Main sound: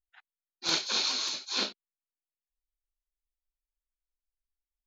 sniff